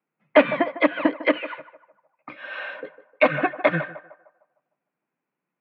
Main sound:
cough